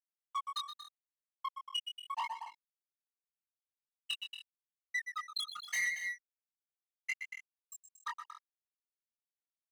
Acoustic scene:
kitchen